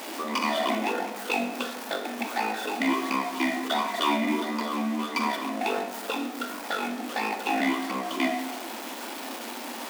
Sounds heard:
bass guitar, guitar, plucked string instrument, musical instrument, music